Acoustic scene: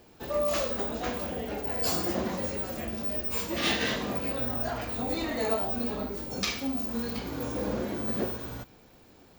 cafe